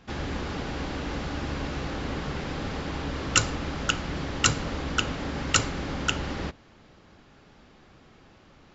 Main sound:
valve